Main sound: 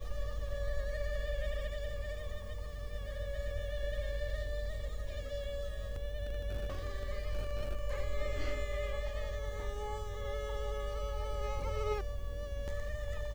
mosquito